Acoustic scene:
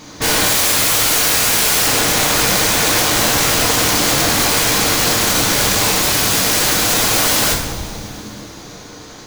park